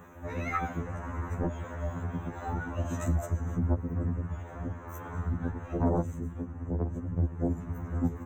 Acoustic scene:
residential area